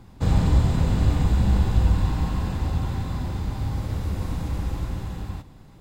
Footsteps of the Beast
The sound of a huge creature stomping their feet, or walking outdoors.
Monster, Footsteps, Beast